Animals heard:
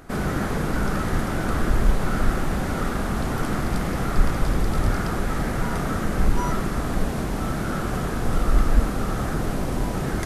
American Crow